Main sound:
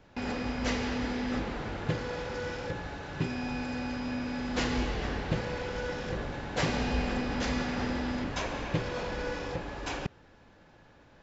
slide rail